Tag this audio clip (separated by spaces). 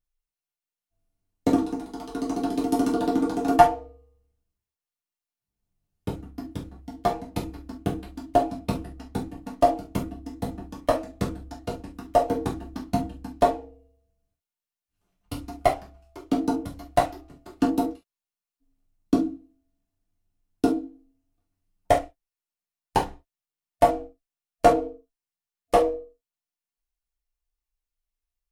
drum percussion